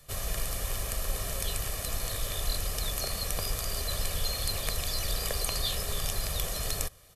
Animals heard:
Eurasian Skylark, Hawaii Amakihi